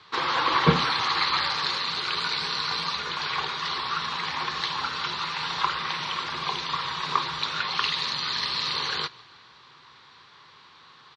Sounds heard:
running water, toilet flushing